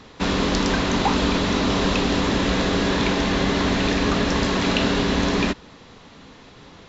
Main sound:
pump